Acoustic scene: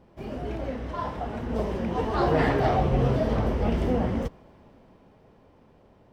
subway station